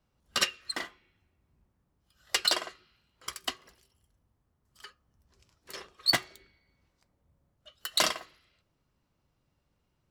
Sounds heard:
bicycle, vehicle